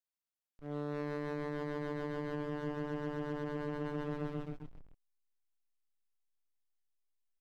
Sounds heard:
wind instrument and woodwind instrument, musical instrument, music